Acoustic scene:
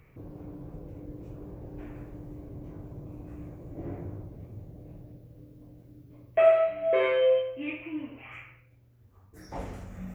elevator